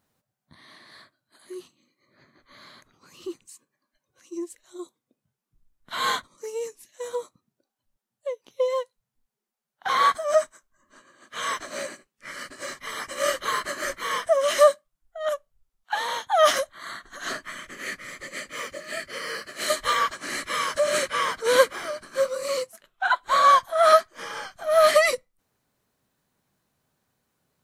horror: whispers and heavy breathing
request, vocal, english, whispering, scared, heaving, women, horror, voice, female, breathing, girl, fear, game, worried, movie